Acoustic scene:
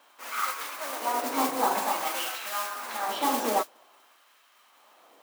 subway station